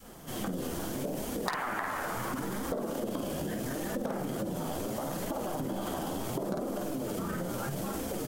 this is a recording i have done new years day.
01.01.2010,02:52 o clock in the morning.
best wishes!
ambient, shot, explosion, fireworks, sylvester, field-recording, newyearsday, live, berlin, ambience